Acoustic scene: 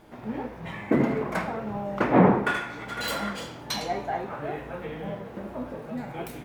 cafe